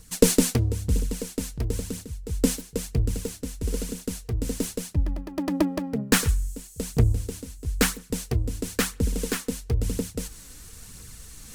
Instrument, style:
drum kit, latin